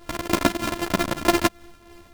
LIQUID PLASTIC
sound created using a sampler and effects